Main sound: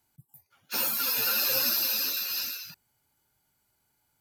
sniff